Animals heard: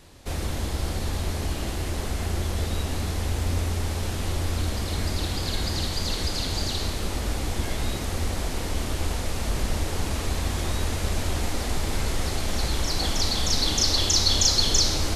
Eastern Wood-Pewee, Ovenbird, White-breasted Nuthatch